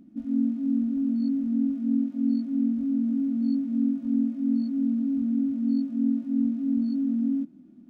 Sci-Fi sounding machine start up and power down. Made in Ableton using both operator and analog.